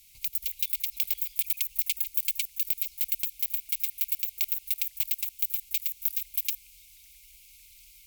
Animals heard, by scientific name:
Poecilimon mytilenensis